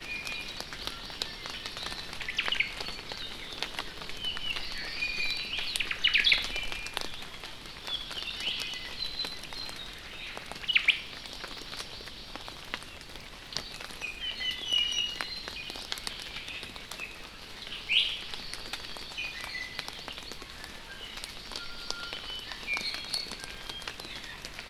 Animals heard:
Apapane, Hawaii Amakihi, Iiwi, Omao